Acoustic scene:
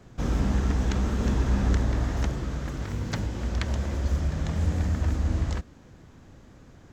street